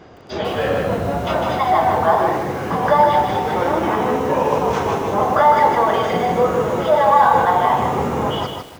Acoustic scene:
subway